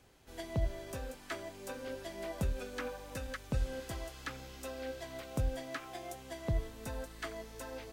Cute Happy Background Music
happy lil song that you can use for your stuff!
No place for mr. sad and lonely.